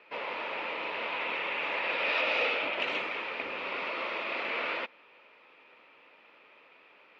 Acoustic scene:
street